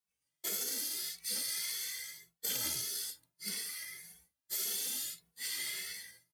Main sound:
sniff